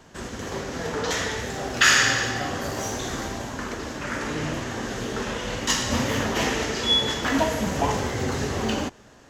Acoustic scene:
subway station